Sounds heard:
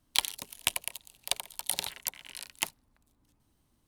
wood